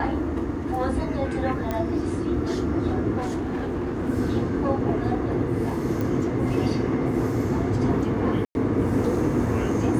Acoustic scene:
subway